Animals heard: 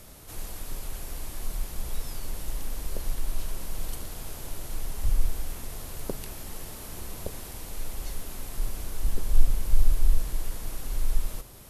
Hawaii Amakihi